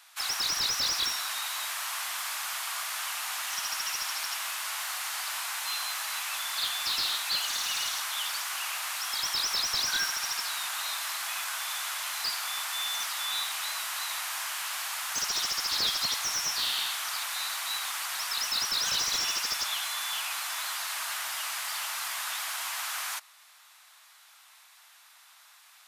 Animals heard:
Fox Sparrow, Green-tailed Towhee, MacGillivray's Warbler, Mountain Chickadee, Mountain Quail, Western Tanager